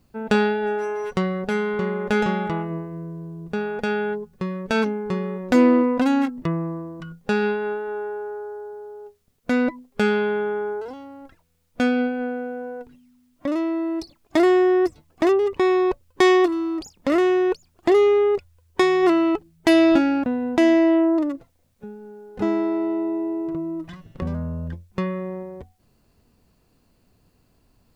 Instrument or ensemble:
acoustic guitar